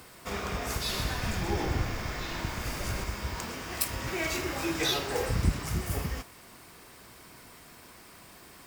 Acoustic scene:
residential area